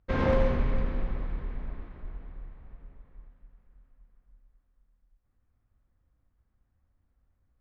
Epic Warning Hit 01
Attack, Cinematic, Creepy, Effect, Epic, Hit, Horror, Mystery, Scary, Sci-Fi, Spooky, Warning